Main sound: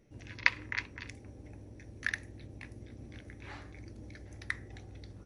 cat meow